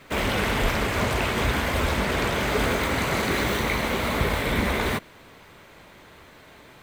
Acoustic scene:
park